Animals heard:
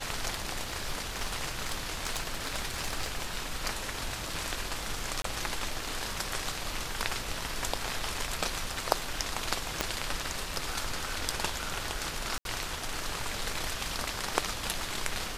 American Crow